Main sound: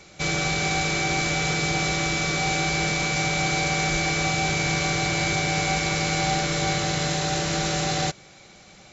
pump